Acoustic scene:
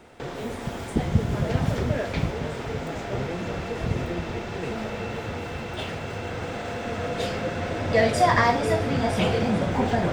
subway